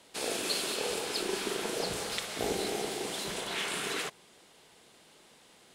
CR VampireStaked
Vampire staking sequence - vampire melts into goo
melt, sizzle, vampire